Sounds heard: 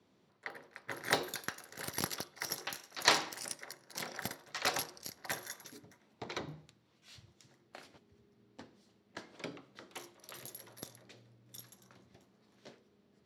keychain